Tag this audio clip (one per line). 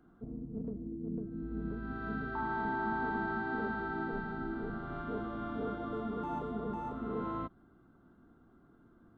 newage
electronic
electro
analog
sound-effect
phat
track
elektro
game
soundtrack
fx
noise
processed
filter
soundesign
synth
music